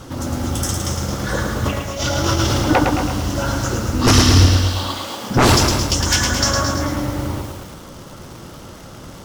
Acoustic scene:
bus